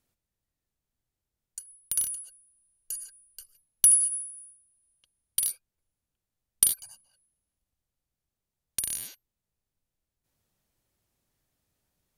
throwing knives - bounce
Bouncing two throwing knives off each other. It sounds kind of like those magnet toys that you throw up in the air and they make a warbling sound when they come together.